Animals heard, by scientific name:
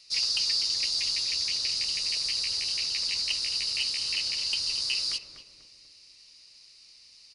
Sphaenorhynchus surdus